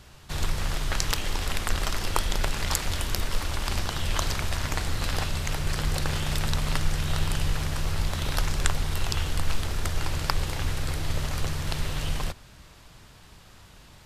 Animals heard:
Red-eyed Vireo